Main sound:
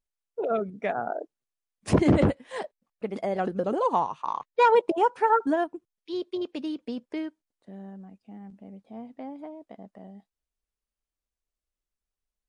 laughter